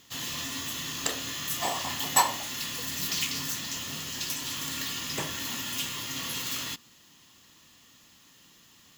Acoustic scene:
restroom